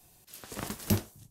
Umbrella Open Sound
A recording of me opening an umbrella.
Recorded with Sony HDR PJ260V then edited using Audacity
field-recording, open, opening, parasol, sound, umbrella